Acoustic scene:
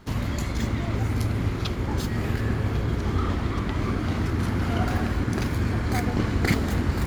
park